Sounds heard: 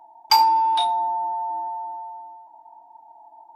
doorbell, door, domestic sounds and home sounds, alarm